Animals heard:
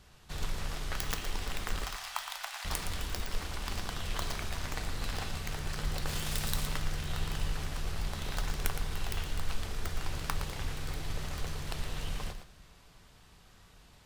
Red-eyed Vireo